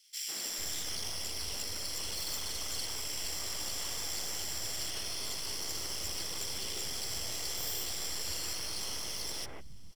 140930 night jungle nature ambience.Chiangmai Thailand. Cicades. Dogs. Roosters (ORTF.SD664+CS3e) 2
ambiance, cicadas, dog, field-recording, nature, rooster, thailand